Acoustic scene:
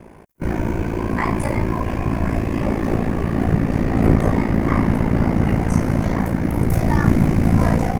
subway